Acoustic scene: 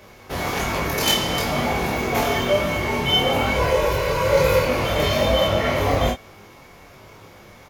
subway station